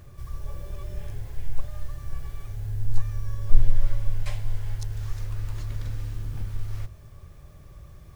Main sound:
mosquito